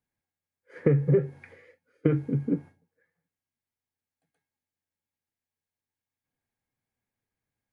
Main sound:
laughter